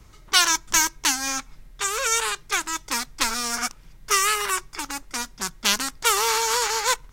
Master Kazoo player Cartoon Kevin improvising in front of a cheap Radio Shack clipon condenser.